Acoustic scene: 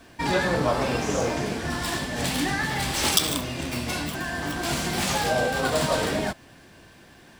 restaurant